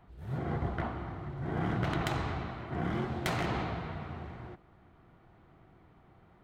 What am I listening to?
S63 AMG V8 Engine Revs
A Mercedes-Benz S63 AMG Coupe revving its V8 BiTurbo engine while standing in a car park.